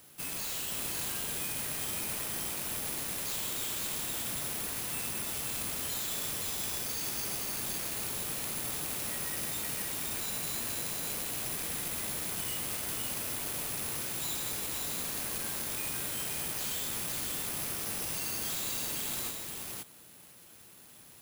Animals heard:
Black-throated Green Warbler, Blue-headed Vireo, Hermit Thrush